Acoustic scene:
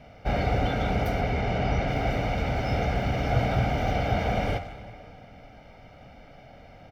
subway